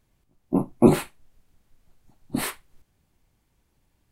Dog Calming Down 1
Jack Russell Dog trying to bite something.
woof, biting, dog, bite, barking, fight, Jack-russell, attacking, animal, woofing, fighting, attack, lurching